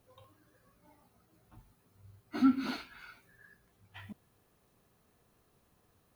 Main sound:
sigh